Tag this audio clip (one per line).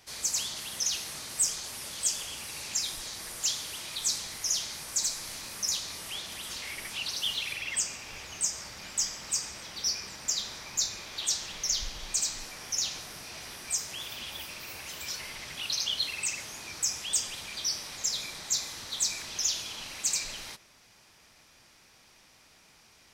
atlantica
bird
birds
brasil
brazil
cicada
forest
jungle
mata
passaros
river
woods